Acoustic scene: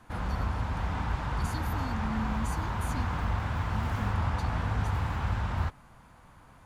car